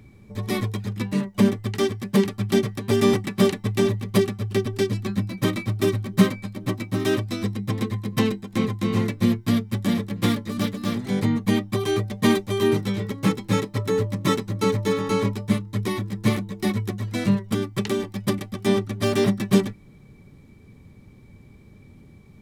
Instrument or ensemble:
acoustic guitar